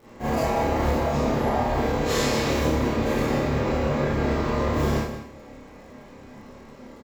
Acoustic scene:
subway station